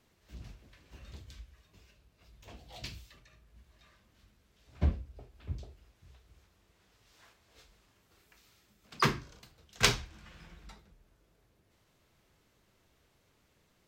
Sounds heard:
footsteps, wardrobe drawer open close, window open close